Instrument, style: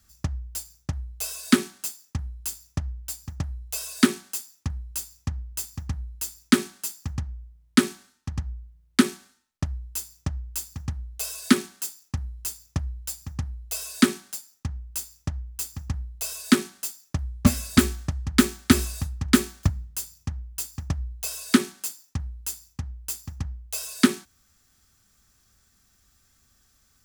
drum kit, funk